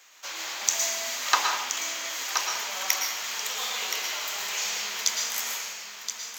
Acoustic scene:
restaurant